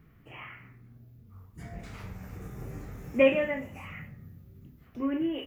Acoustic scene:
elevator